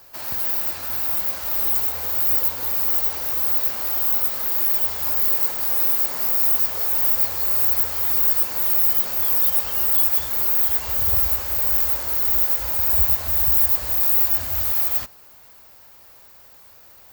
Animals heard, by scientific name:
Tettigettula pygmea